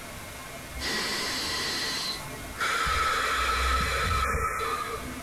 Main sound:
sigh